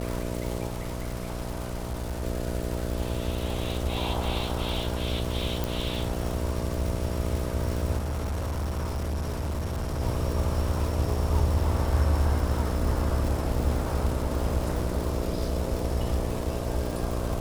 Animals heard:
Sulphur-breasted Bushshrike